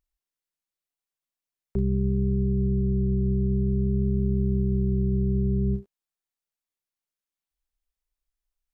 EVOLUTION EVS-1 PATCH 009
Preset sound from the Evolution EVS-1 synthesizer, a peculiar and rather unique instrument which employed both FM and subtractive synthesis. This sound, reminiscent of a melancholy Hammond organ, is a multisample at different octaves.